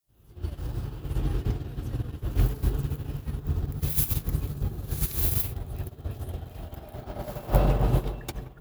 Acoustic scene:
car